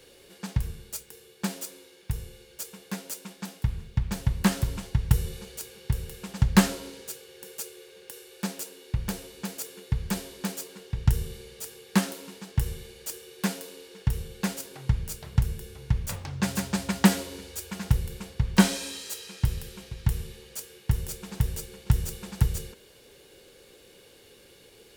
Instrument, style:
drum kit, jazz